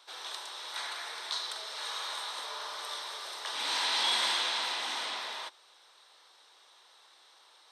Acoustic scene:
subway station